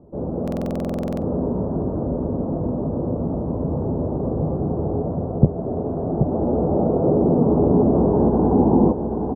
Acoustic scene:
street